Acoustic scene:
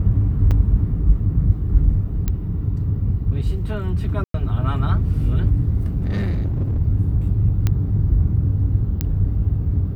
car